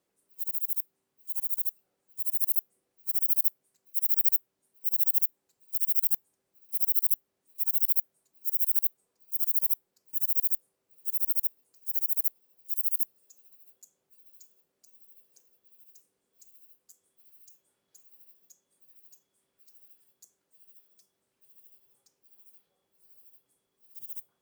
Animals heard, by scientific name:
Platycleis intermedia